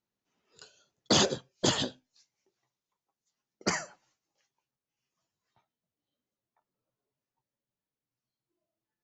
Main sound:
cough